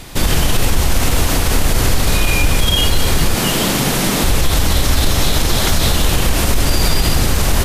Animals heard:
Black-throated Green Warbler, Hermit Thrush, Ovenbird